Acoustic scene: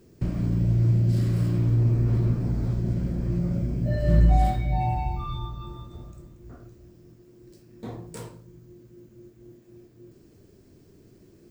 elevator